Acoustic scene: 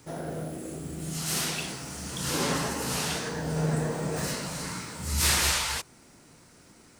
elevator